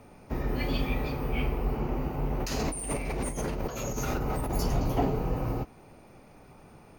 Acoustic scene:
elevator